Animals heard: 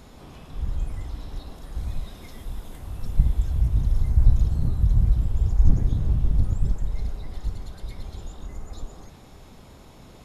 American Robin, unidentified bird